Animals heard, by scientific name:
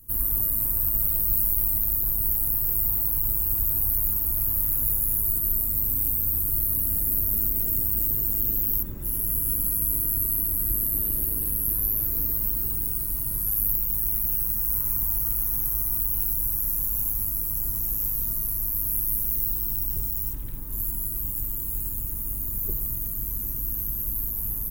Roeseliana roeselii